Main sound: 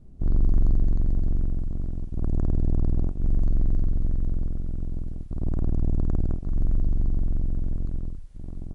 cat meow